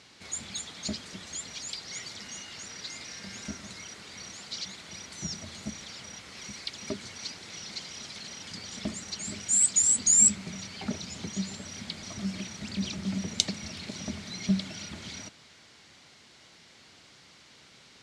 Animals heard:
Red-cheeked Cordonbleu